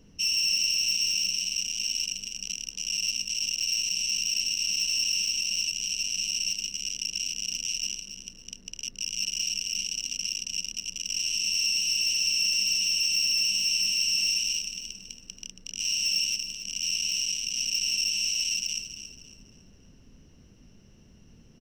Geiger Tick Erratic
A Geiger counter ticks erratically.
Radiation Detector: Mazur Instruments PRM-9000 (analogue ticking)